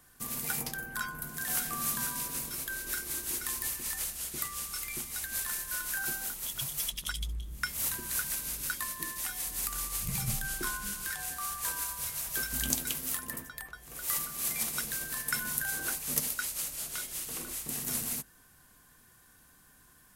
Soundscape GEMSEtoy David
After listening to mySounds from our partner school David made a selection to create a Soundscape